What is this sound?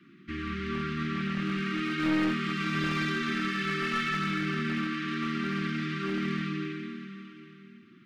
classical strings
i did this on keyboard hope you like it have a nice day :)
movie, film, love-film, org, orchestra, strings, cinematic, slow, orchestral